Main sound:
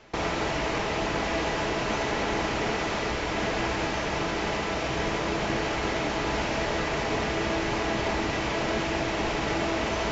fan